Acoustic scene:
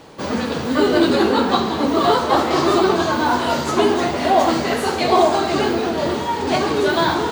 cafe